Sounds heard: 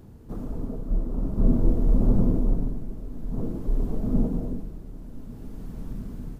thunder, thunderstorm